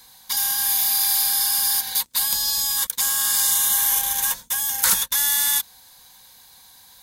This is the entire sequence of sounds of a Canon MV100 digital video camera opening and then closing its Mini DV cassette door. Complex! Great Japanese engineering.